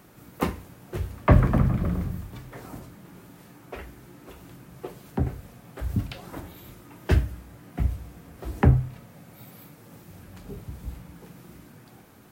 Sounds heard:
footsteps, wardrobe drawer open close